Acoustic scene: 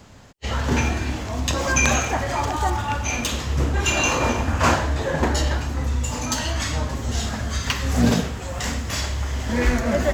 crowded indoor